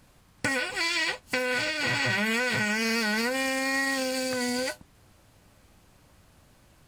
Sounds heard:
fart